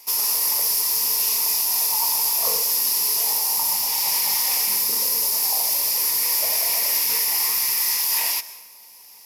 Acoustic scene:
restroom